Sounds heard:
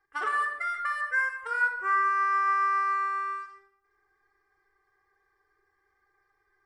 harmonica, musical instrument, music